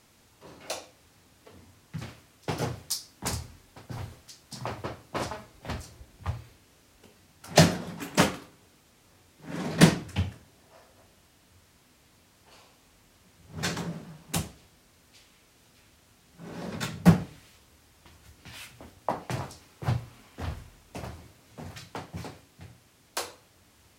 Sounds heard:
footsteps, light switch, wardrobe drawer open close